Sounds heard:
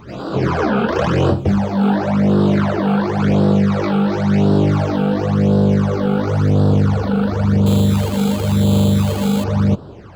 coffee machine